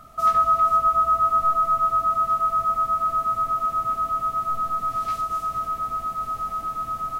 singing-bowl-wood01
This is the sound of a singing bowl played with the wood part of the mallet. This is supposed to match the third chakra, also known as the throat chakra. However, I'm far from being a buddhist specialist.